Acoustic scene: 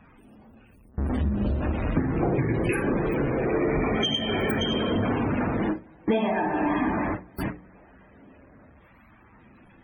elevator